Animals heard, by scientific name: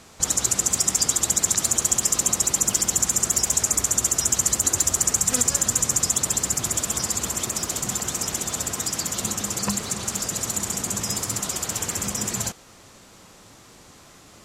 Tettigettalna argentata